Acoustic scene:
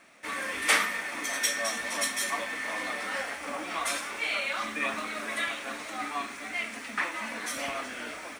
cafe